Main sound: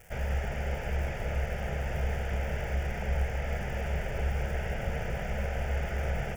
fan